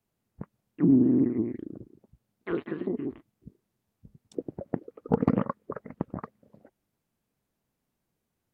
yet more stomach sounds
gas, noise